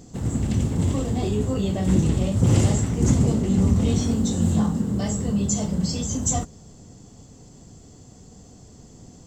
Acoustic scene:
bus